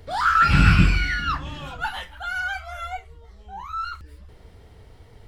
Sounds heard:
screaming, human voice